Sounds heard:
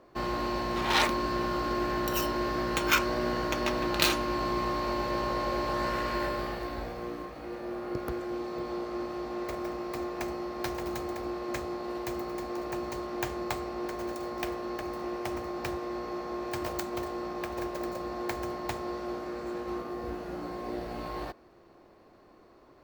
coffee machine, cutlery dishes, keyboard typing